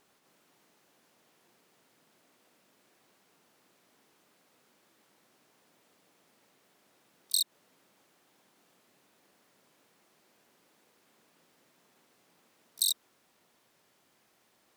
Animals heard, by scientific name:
Eugryllodes pipiens